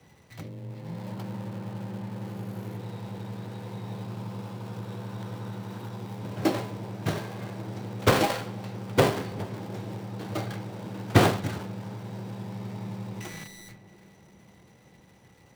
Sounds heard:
microwave, wardrobe drawer open close